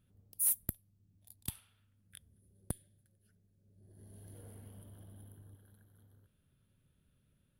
This sound is a recording of the opening of a can of soda, we can hear the sound of the metal lid and then the soda gas.